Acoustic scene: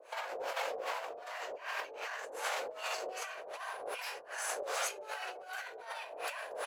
subway station